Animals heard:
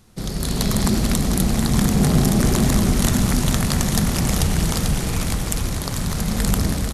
Common Yellowthroat